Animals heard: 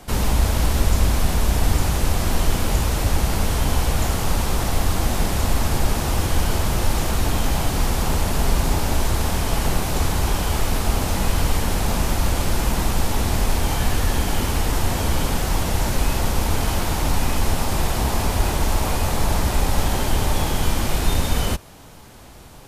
Blue Jay, Hermit Thrush, Red-breasted Nuthatch